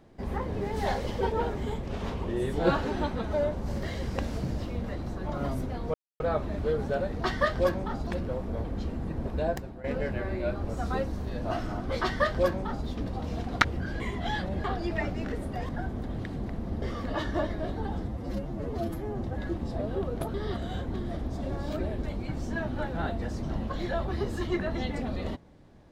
On a train line to Wollongong Station, Illawarra Coast, NSW, Australia, 17 June 2017.
cabin, electric-train, passenger, rail, railway, train, transport, travel